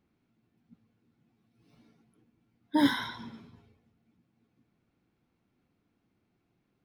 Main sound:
sigh